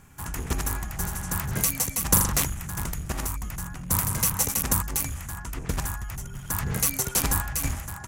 Sunny Cities and who they remind me off that I have been too in the past 5 years. Ambient Backgrounds and Processed to a T.
distorted, glitch, paste, atmospheres, rework, clip, ambient, backgrounds, saturated